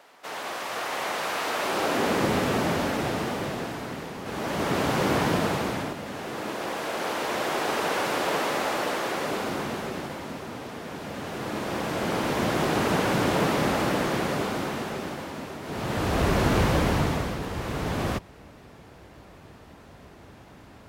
Agua olas audacity
Sound generated by the audacity software imitating the waves of the sea
scl-upf13, surf, water, audacity, waves